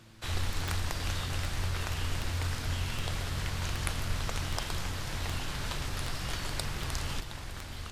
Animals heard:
Red-eyed Vireo